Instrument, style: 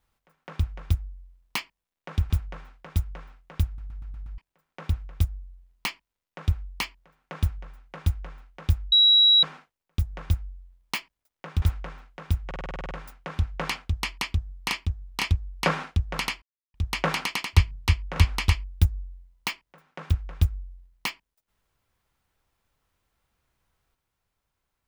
drum kit, hiphop